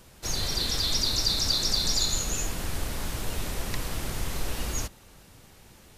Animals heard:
Ovenbird